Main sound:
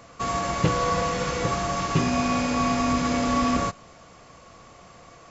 slide rail